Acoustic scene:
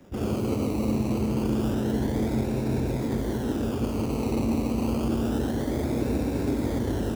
street